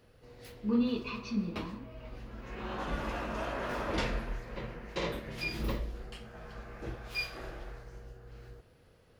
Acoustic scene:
elevator